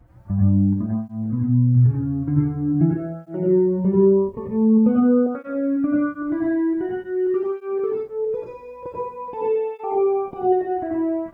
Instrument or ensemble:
electric guitar